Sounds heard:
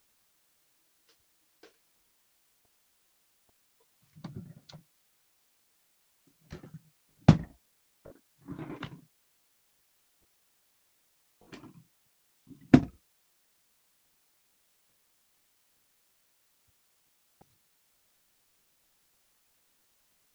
wardrobe drawer open close